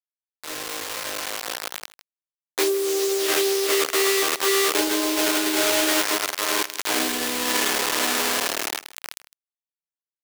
ghost piano 1
I guess people liked the original ghost piano. NO, I didn't rip it off, and here, I re-mastered it just to prove it. It's actually not that complicated if you have a DAW - it's just a piano with massive reverb and NO dry mix at all. So you hear the reverb but not the sound making the reverb - that's what makes it a "ghost" piano, get it?
This is the same bridge as the original, but higher quality and with the full reverb tail.
creepy, ghost, haunted, piano, reverb, spooky